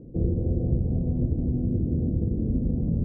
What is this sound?
Strings and Drums
This is a combination of Drum Rhythms and Smooth strings, both made from the same midi files but processed through the daw differently. An upbeat cinematic sound with some forward momentum.
atmosphere, improvised, music, pad, rhythm, synth, warm